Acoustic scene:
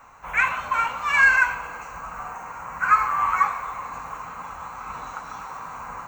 park